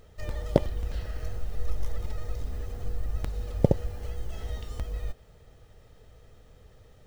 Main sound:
mosquito